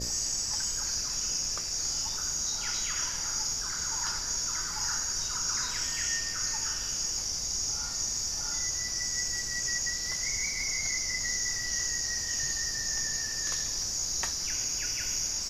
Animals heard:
Buff-breasted Wren, Rufous-fronted Antthrush, Thrush-like Wren, White-flanked Antwren